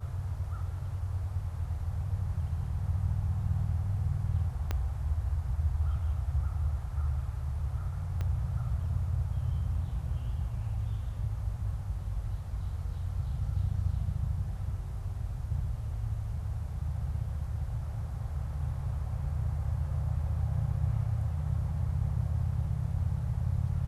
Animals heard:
American Crow, Scarlet Tanager